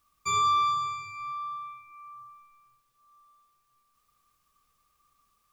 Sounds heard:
keyboard (musical), musical instrument, music